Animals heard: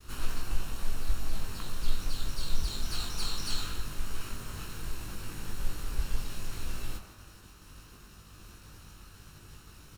Ovenbird, Yellow-bellied Sapsucker